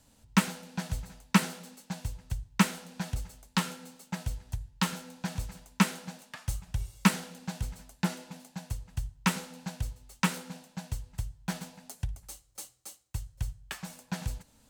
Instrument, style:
drum kit, latin